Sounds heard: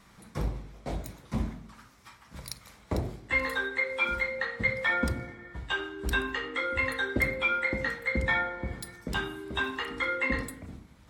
footsteps, phone ringing